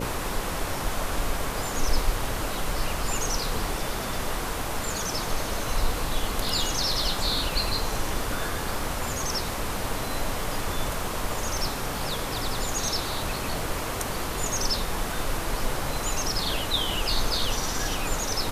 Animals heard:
Fox Sparrow, Mountain Chickadee, Mountain Quail